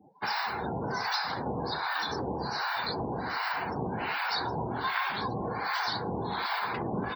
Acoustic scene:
residential area